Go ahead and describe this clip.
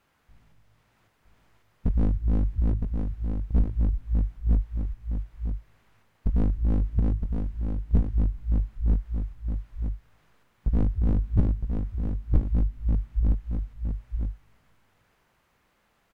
Pulsing rumbling drone sound i made on a my Behringer Model D analog synthesizer synced up with a TD-3, recorded with reverb and delay effects in Ableton Live. Some processing was done later in Adobe Audition to finalize this sound.
Close, drone, oscillator, Movie, Metallic, Noise, Mechanical, Synthetic, LFO, Robot, Machine, Factory, Buzz, Metal, Ambience, Industrial, resonating, modeld, Artificial, Hum, Ambient, Low, Cinematic, Buzzing, pulsing, Ambiance, Machinery, analog